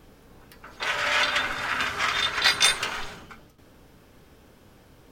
Rusty security gate opening: The sound of more or less slowly opening a closed rusty gate. Loud sounds. This sound was recorded with a ZOOM H6 recorder and a RODE NTG-2 Shotgun mic. No post-processing was added to the sound. This sound was recorded by holding a shotgun mic a bit further away from a closed gate that is busy being opened.
rusty-gate-sounds, rusty-gate-opening, opening-a-rusty-gate, rusty-metal-sounds, gate-opening-sounds, OWI, gate-opening